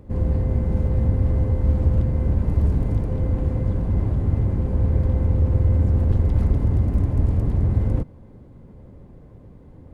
Plane takeoff
Recorded inside the plane from a passenger seat. The plane is driving to the landing strip, takes off and flies from Berlin to Basel.
aeroplane, aircraft, airplane, airport, berlin, cabin, engine, field-recording, flight, fly, flying, germany, launching, liftoff, noise, plane, takeoff